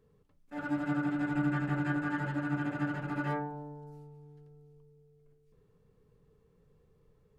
Cello - D3 - bad-dynamics-tremolo
Part of the Good-sounds dataset of monophonic instrumental sounds.
instrument::cello
note::D
octave::3
midi note::38
good-sounds-id::2053
Intentionally played as an example of bad-dynamics-tremolo